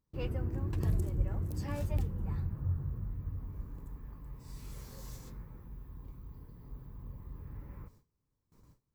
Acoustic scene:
car